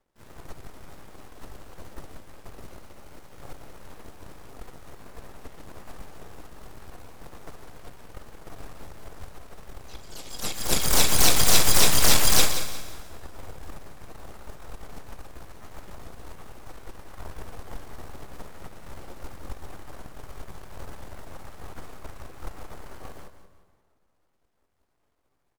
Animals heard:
Ovenbird